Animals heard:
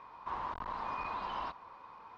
Common Yellowthroat, Hermit Thrush